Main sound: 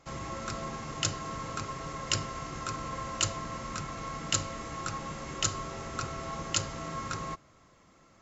valve